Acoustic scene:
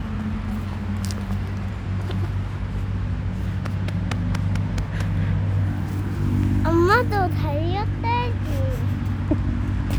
residential area